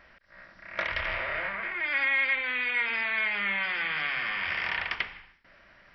Sound of a large door or gate creaking open. Slowed-down version of Creak_3 by HerbertBoland.